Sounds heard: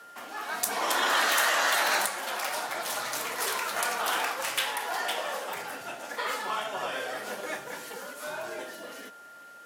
applause, crowd, human group actions